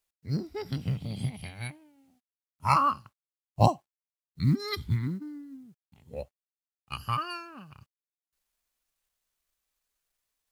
Crazy Man Noises 2
A man peeking out of a hole in the ground. Talk to him, hm?
vocal, male, strange, voice, man, crazy, funny, rpg